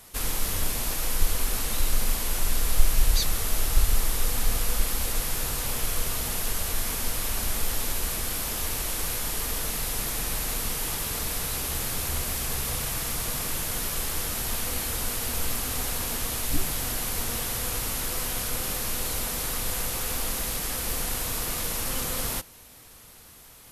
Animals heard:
Hawaii Amakihi